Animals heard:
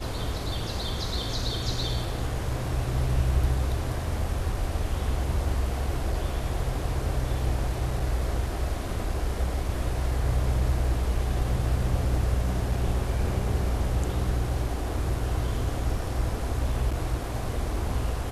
Ovenbird